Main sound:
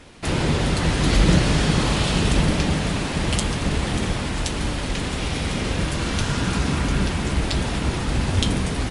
drip